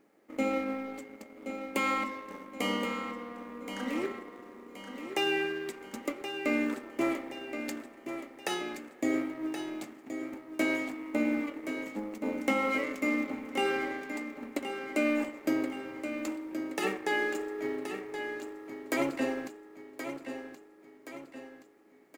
Two String Sing
Uneek guitar experiments created by Andrew Thackray
strings, instrumental